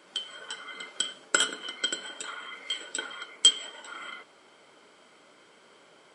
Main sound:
violin